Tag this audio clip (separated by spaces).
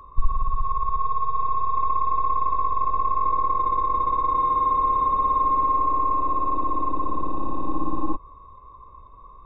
mood scary soundscape space-exploration